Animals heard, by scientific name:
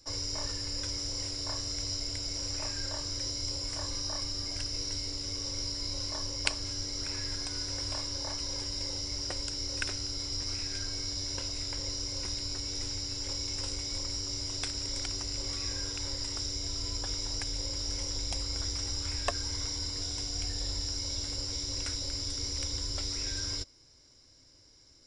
Boana lundii, Dendropsophus cruzi